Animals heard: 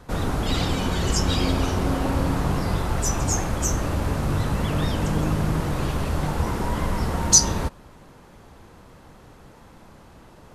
Rufous-capped Warbler